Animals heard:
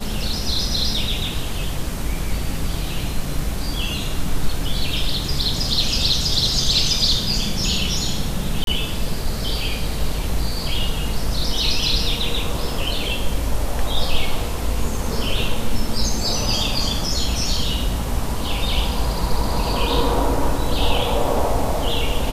Black-throated Green Warbler, Indigo Bunting, Mourning Warbler, Ovenbird, Pine Warbler, Red-eyed Vireo